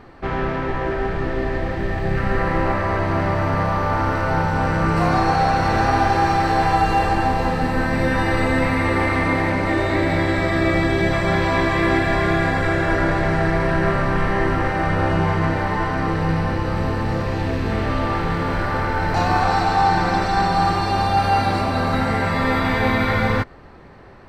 Ambient Space Sounding Track
Ambient, background, cinematic, cinimatic, dramatic, film, free, track